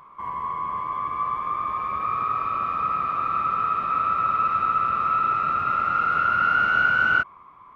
Recorded some really strong wind making freaky howling sound in my doorway
weather storm wind nature old-house deserted
deserted, howl, nature, storm, weather, wind